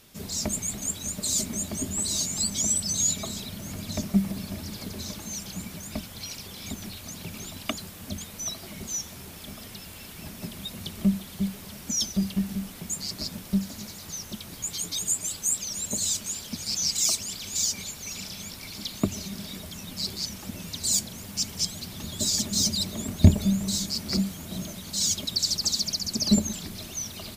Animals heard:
Mariqua Sunbird, Red-cheeked Cordonbleu, Tawny-flanked Prinia